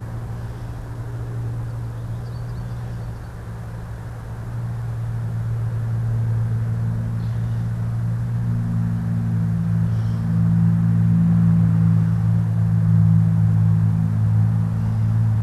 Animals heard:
American Goldfinch, Gray Catbird